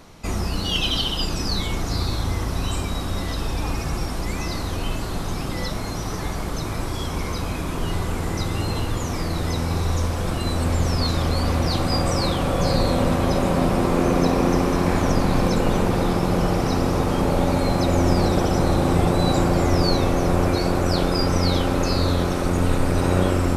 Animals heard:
Golden-faced Tyrannulet, Rufous-collared Sparrow